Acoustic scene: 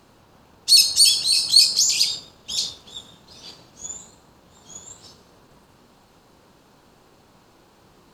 park